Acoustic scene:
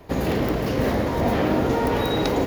subway station